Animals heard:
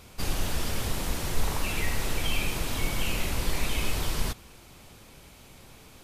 American Robin, Black-throated Blue Warbler